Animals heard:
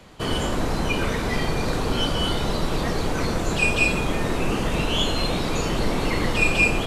Hawaii Amakihi, Iiwi